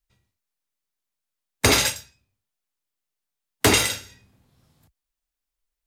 Hit on table
3 hits over a wooden kitchen table with dishes, glasses and cutlery on it. I forgot to properly clean and fade some undesirable background noise in the last one, sorry.
Gear: Zoom H6 with XY capsule
Thanks!
angry, dishes, glasses, hit, hit-on-table-with-dishes, kitchen, table-with-dishes